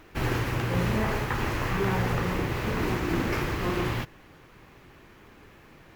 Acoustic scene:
subway station